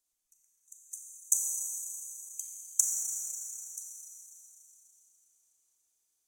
shooting a plastic bb gun
gun, airsoft, plastic, gun-cocking